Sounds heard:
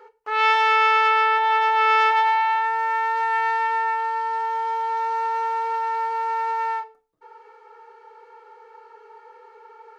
trumpet, brass instrument, musical instrument, music